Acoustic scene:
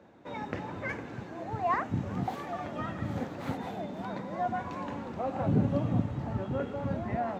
residential area